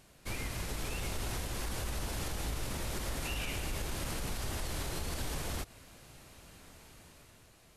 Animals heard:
Great Crested Flycatcher